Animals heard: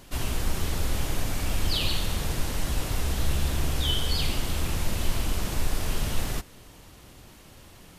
Blue-headed Vireo